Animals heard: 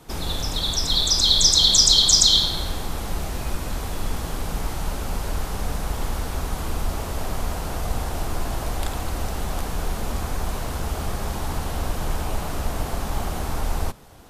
Ovenbird